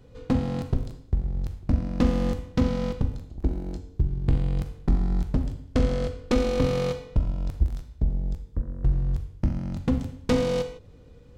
microphone beat
Vocoder processing through a microphone. This loop was made by using the mic as a drumstick.
beat, buzz, loop, microphone, vocoder